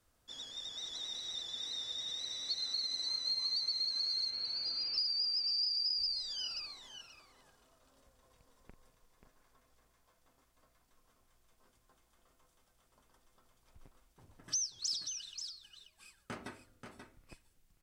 A teapot kettle whistling then taken off the stove.